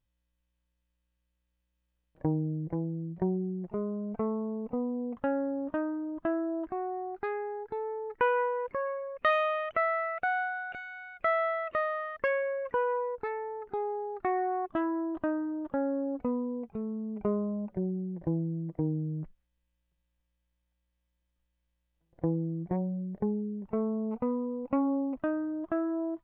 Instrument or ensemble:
electric guitar